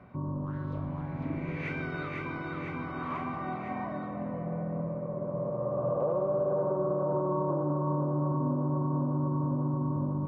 Passing Clouds (wind)
This is a synthetic sample replayed in several octaves, run through at least 10 filters and sends and replayed several times to get a complete effect.